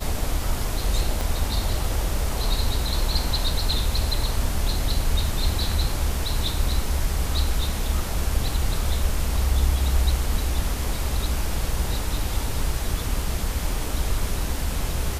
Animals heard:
Red Crossbill